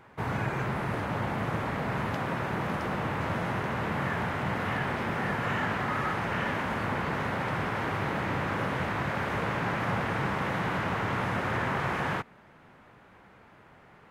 Atmo Mainspielplatz in the afternoorn (December)
Calm backround near a children's playground close to the river Main on December 31st 2019 at about 4 or 5 pm. The traffic situation with cars, motorbikes and busses is extensive though.
Sometimes you can hear the kids' voices from around 80 metres, sometimes few steps away. Few times a woman speaks something and from time to time theres a man talking, too. Sometimes there's a subtle squeaking of a swing in the backround.
The most remarkable feature is the discontinuous, yet recurring flock of ravens (or crows?) clarking.
At the very end some ducks join the scene.
Recorded with a portable stereo recorder.
children, crows, raven, suburban, urban, playground, ambience, birds, city, kids, field-recording, backround, backsound, ambiance, traffic